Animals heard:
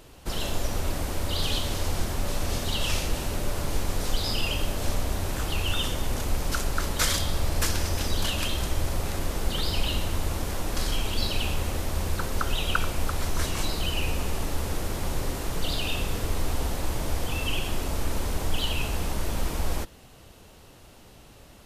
Red-eyed Vireo